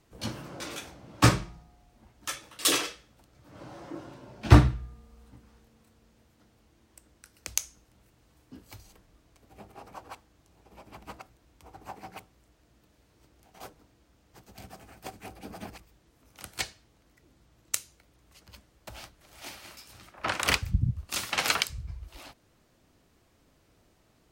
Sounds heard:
wardrobe drawer open close